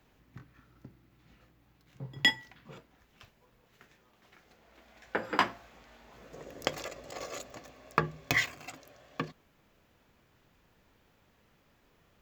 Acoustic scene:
kitchen